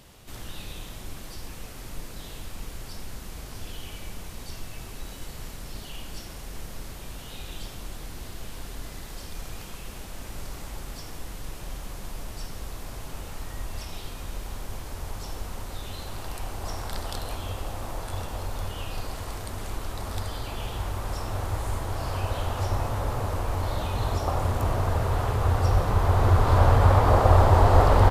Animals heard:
Hermit Thrush, Red-eyed Vireo